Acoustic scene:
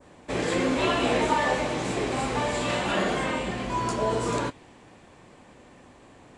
cafe